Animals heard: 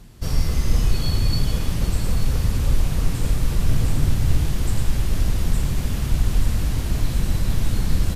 Black-throated Green Warbler, Hermit Thrush, Winter Wren